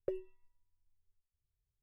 Metal water bottle - hit with knuckle
Hitting a metal water bottle with my index finger knuckle.
Recorded with a RØDE NT3.
Metal, Thermos, Foley, Strike, Hit, Bottle, Impact, Water